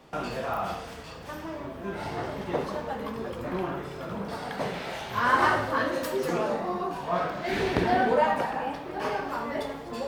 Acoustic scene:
crowded indoor